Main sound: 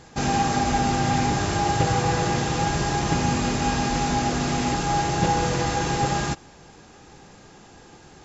slide rail